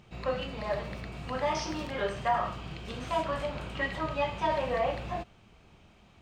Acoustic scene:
subway